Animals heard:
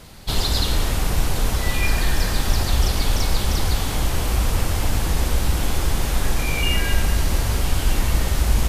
Ovenbird, Wood Thrush